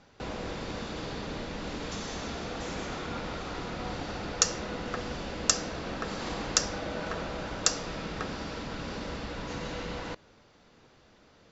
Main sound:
valve